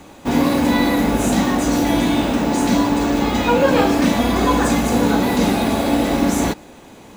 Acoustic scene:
cafe